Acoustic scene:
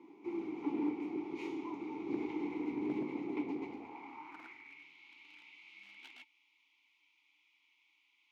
bus